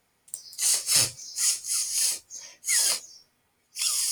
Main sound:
sniff